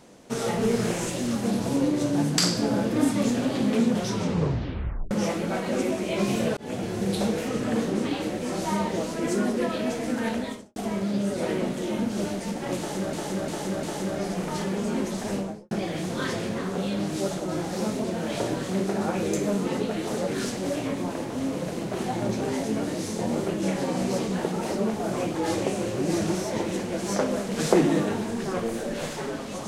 murmurs of people at a painting exhibition. Recorded inside the Thyssen Musem, Madrid. Olympus LS10 internal mics
voice, ambiance, museum, field-recording